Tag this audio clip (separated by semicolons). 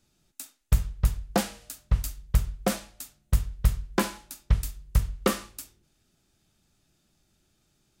92-bpm; beat; drum; drums; hiphop; loop; percs